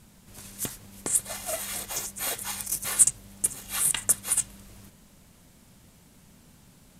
Adding chalk to a snooker cue
A sound effect of a chalking a snooker cue
cue, pool, snooker, chalk